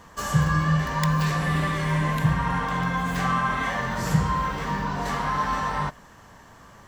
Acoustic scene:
cafe